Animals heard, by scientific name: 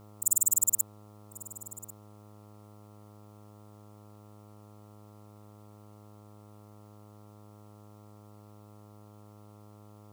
Pholidoptera littoralis